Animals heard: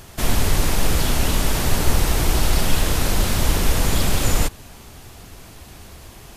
Blackburnian Warbler, Red-eyed Vireo